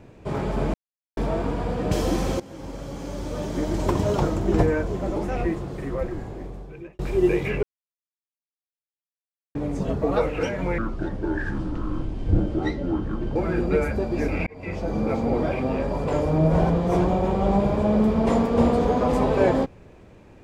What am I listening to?
Train announcement in russian
ZOOM H6 + NTG 3